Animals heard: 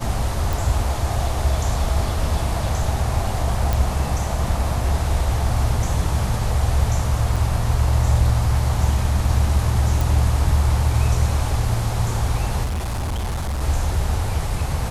Northern Cardinal